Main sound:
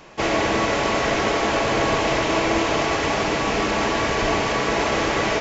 fan